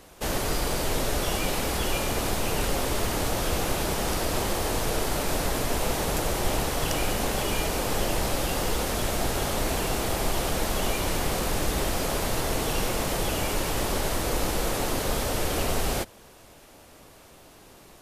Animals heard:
American Robin